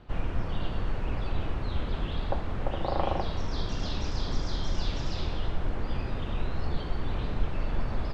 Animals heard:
Black-throated Green Warbler, Eastern Wood pewee, Hairy Woodpecker, Ovenbird, Red-eyed Vireo, Scarlet Tanager